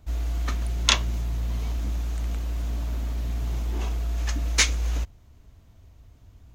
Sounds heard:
footsteps